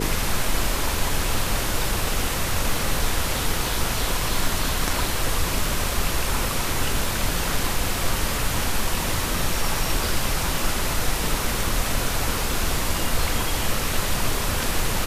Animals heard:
Black-throated Green Warbler, Hermit Thrush, Ovenbird